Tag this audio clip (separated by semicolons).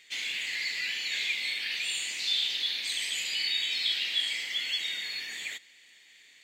am; Morgen; twittering; Wald; Zwitschern; wood; nature; dawn; birds; morning; woods; Natur; bird; gel; Sonnenaufgang; V; forest